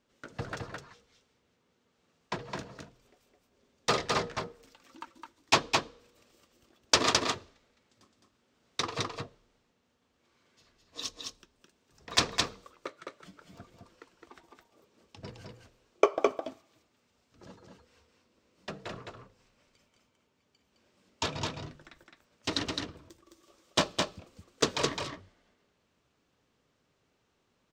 Assorted can foley
Food cans being handled
foley, dead-season